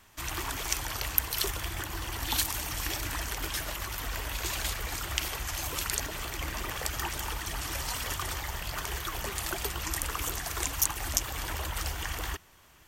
Running Stream with rocks splashing, rubbing, gravel, walking
Recorded with an iPhone SE. A soothing steady stream with some nearby pebbles being lightly tossed into the water. Some rubbing of hands & rocks, and light walking on nearby stones. Some light humming from a nearby road.
Thank you for using my sound for your project.
splash, crunch, plunk, pebbles, river, relaxing, nature, creek, soothing, walking, gentle, flow, relax, flowing, ambient, rocks, water, water-flow, stream, field-recording, babbling, brook, stones, rubbing